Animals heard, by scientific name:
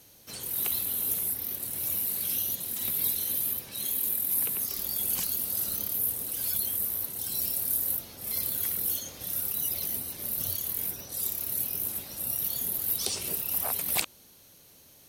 Telmapsalta hackeri